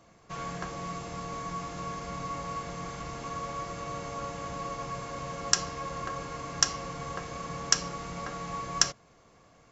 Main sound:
valve